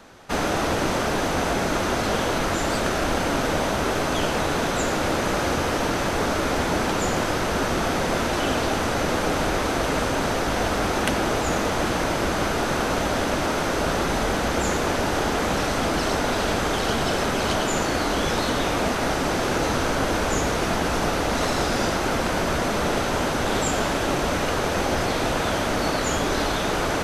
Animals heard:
Rufous-capped Warbler